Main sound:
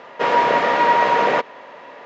fan